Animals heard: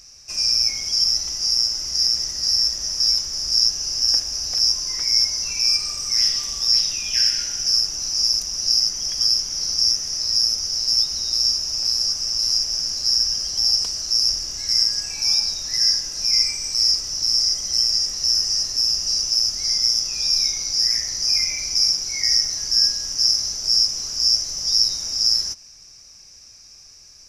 Black-faced Antthrush, Hauxwell's Thrush, Piratic Flycatcher, Screaming Piha, unidentified bird